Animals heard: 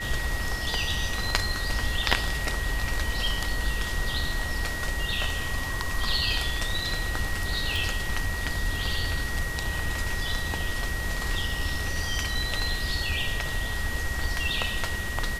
Black-throated Green Warbler, Eastern Wood pewee, Red-eyed Vireo